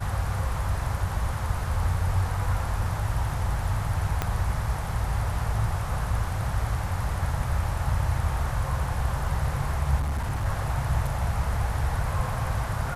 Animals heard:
Canada Goose